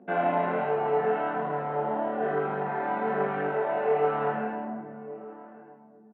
FORF Main Theme Strings 01
trailer, movie, epic, orchestral, strings, cinematic, soundtrack